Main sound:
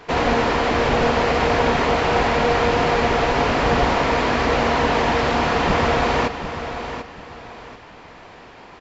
fan